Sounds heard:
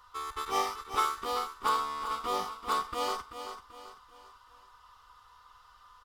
harmonica, musical instrument, music